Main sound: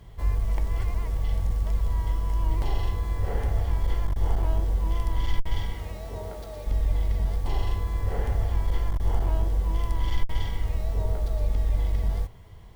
mosquito